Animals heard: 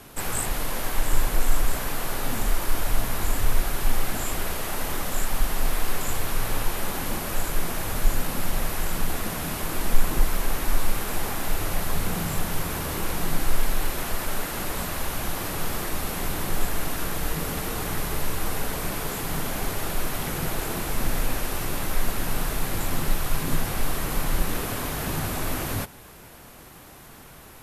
unidentified bird